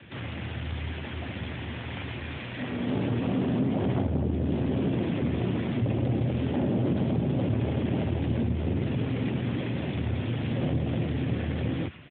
rain near1
near rain record session